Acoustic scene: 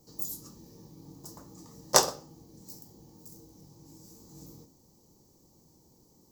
restroom